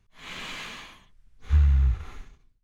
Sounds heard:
breathing, respiratory sounds